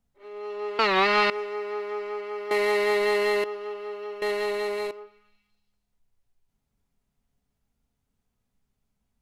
violin arco vib G#2
violin arco vibrato
violin, arco